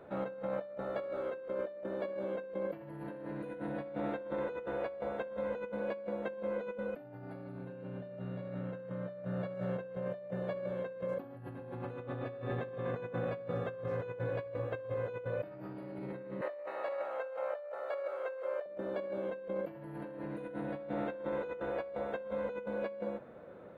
Genre: Horror
My old school style of horror music